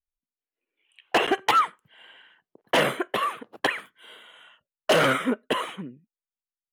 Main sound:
cough